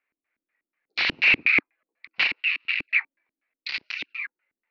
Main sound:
sigh